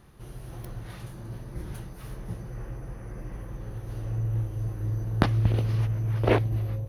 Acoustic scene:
subway station